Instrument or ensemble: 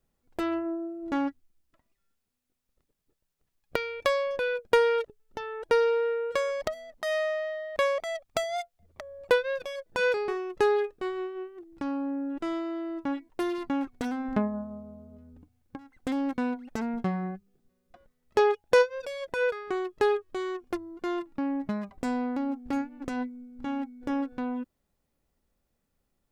acoustic guitar